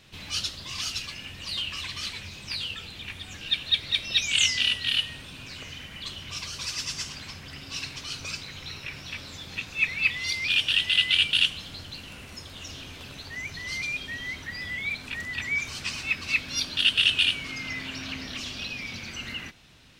20060426.bolin.day.01
mixture of various bird species singing near a pond. Great Reed Warbler calls stand out / multiples cantos de pájaros cerca de una laguna
birds, field-recording, insects, marshes, nature